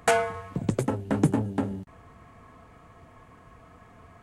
Intro 05 136bpm
Roots onedrop Jungle Reggae Rasta
Jungle, onedrop, Rasta, Reggae, Roots